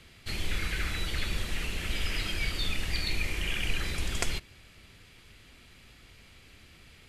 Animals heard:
Apapane, Iiwi, Omao